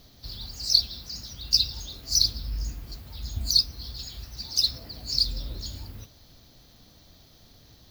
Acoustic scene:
park